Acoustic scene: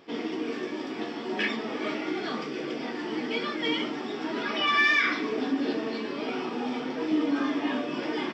park